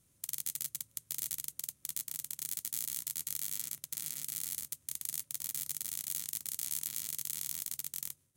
Electric Sparks
Sparks generated from a 35,000 volt DC Universal power supply
Equipment:
DPA 4060 stereo pair
Schoeps miniCMIT, Schoeps CMC 5U with MK8 capsule
Sound Devices MixPre-6
cracking, cracks, electric, electrical, electricity, glitches, glitching, heat, high, hot, ion, iron, power, sizzle, sizzling, spark, sparkling, sparks, supply, voltage